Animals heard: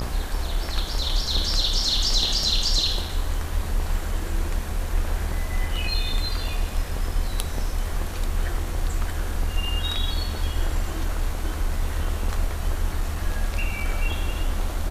Black-throated Green Warbler, Hermit Thrush, Ovenbird